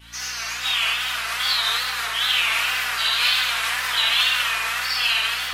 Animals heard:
Black-throated Blue Warbler, Red-eyed Vireo